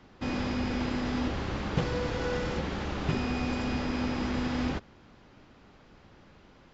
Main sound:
slide rail